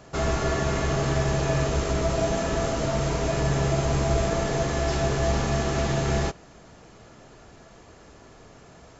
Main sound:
fan